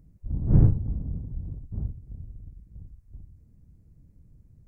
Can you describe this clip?
Quite realistic thunder sounds. I've recorded this by blowing into the microphone.